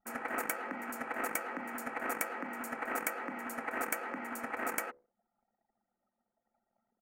Space Tunnel 7
beat, dance, electronica, loop, processed